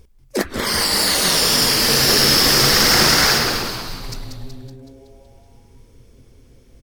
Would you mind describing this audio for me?
Balloon Inflate 3
Recorded as part of a collection of sounds created by manipulating a balloon.
Balloon, Blow, Breath, Machine, Plane, Soar